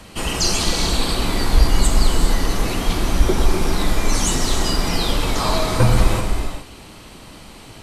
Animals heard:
House Wren